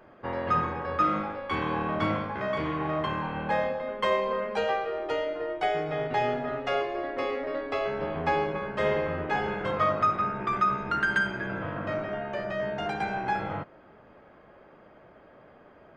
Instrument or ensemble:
solo piano